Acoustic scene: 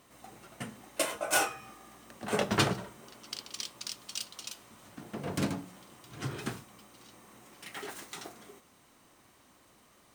kitchen